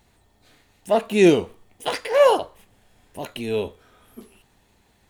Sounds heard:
male speech and man speaking, speech, human voice